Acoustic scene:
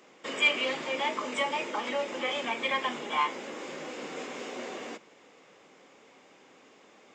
subway